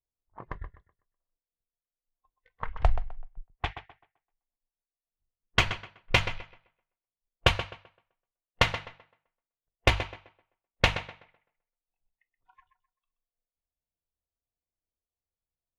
A recording of a toy gun being fired.
mag, shoot, toy, magazine, bb-gun